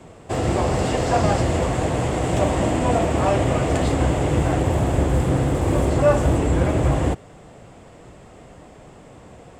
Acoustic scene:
subway